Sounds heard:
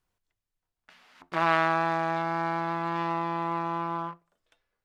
trumpet, brass instrument, musical instrument, music